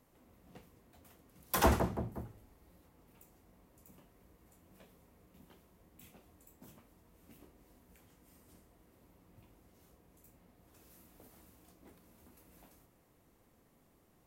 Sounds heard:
door open close, footsteps